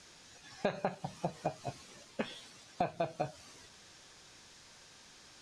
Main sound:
laughter